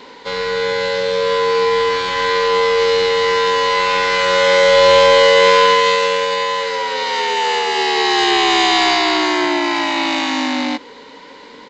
12-01-08. Monthly statewide siren test. Federal Signal Thunderbolt 1000T located on the corner of Ward Ave. and Ala Moana Blvd. Fairly low tone.
1000t, air, binaural, civil, defense, disaster, emergency, federal, hawaii, honolulu, hurricane, outdoor, raid, signal, siren, test, thunderbolt, tornado, tsunami, warning